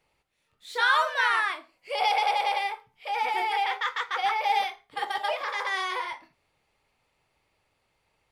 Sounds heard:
laughter, human voice